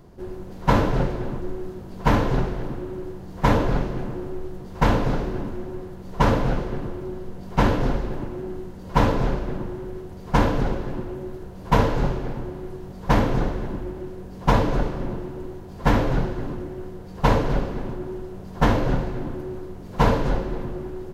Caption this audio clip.
Fra mit vindue
Construction work recorded from my window summer 2006
bang, banging, construction, field-recording, hammering, hangover, industrial, loud, repetitive, trance, work